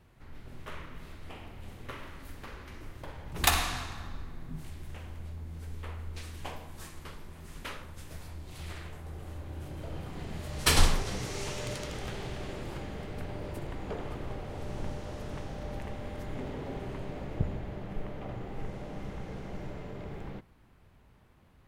110810-between shower and truck
10.08.2011:eleventh day of ethnographic research about truck drivers culture. 23.00. Oure in Denmark. I am coming back from social building use by workers of the fruitprocessing plant. I was taking a shower. Night ambience of the Oure factory.